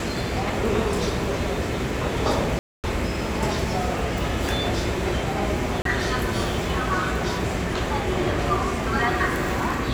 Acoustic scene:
crowded indoor